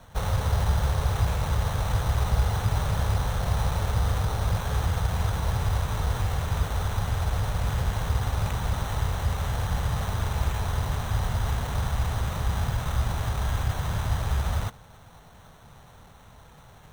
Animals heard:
Black-capped Chickadee